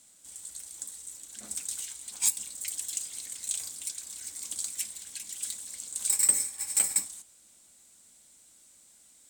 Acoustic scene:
kitchen